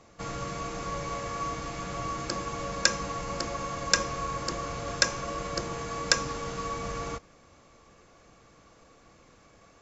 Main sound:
valve